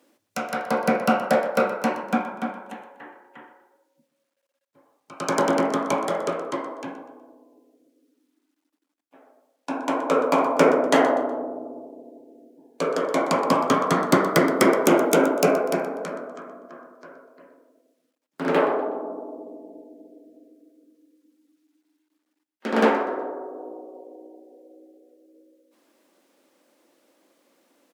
timp rolls
some timpani rolls, flams, etc. 'performed' (i certainly do not claim to be a good timpanist) on both drums, tuned to G (low) and C (high). mono, mic positioned about 80 cm above and between drums.
recording setup (applies to all these timpani samples): Marshall MXL 2003 condenser mic > ART Digital MPA tube preamp > M-Audio Delta 1010.
drum, drums, flickr, hit, percussion, timpani